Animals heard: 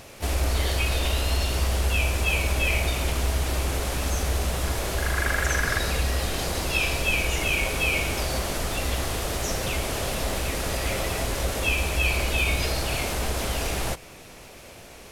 Eastern Kingbird, Eastern Wood-Pewee, Tufted Titmouse, unidentified bird